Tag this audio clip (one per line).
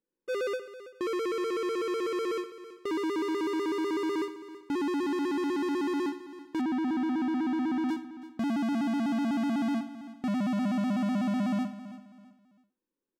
phone
game
movie
synth
telephone
ringing